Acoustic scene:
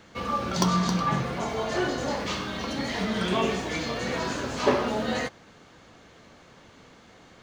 cafe